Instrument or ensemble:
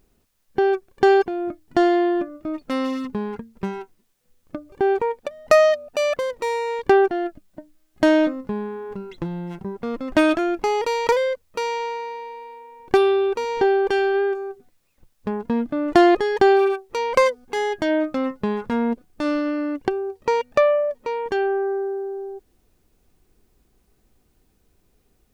acoustic guitar